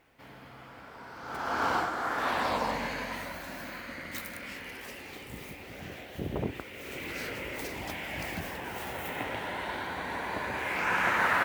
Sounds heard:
car, motor vehicle (road), vehicle